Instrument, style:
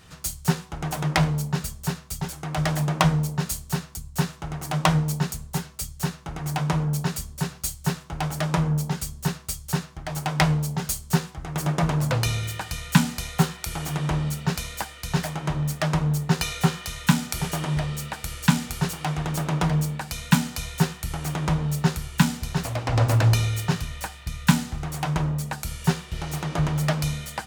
drum kit, latin